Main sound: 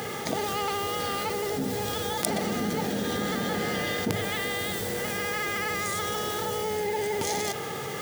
mosquito